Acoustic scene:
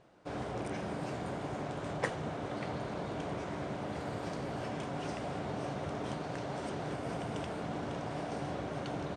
park